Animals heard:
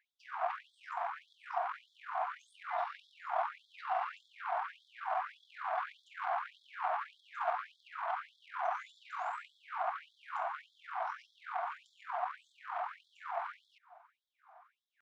European Starling, Northern Cardinal, Red-winged Blackbird